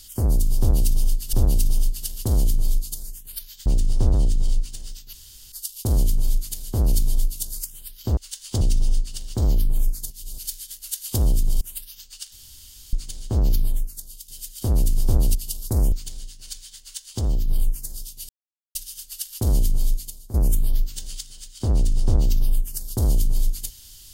produced in reason as a loop for getting my timing on a certain track in pro tools.........
very dark when played by itself, tekstep, darkstep
bass, hard, tekstep, loops, drum, dark, jungle, loop